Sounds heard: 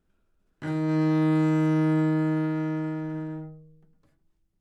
bowed string instrument, musical instrument, music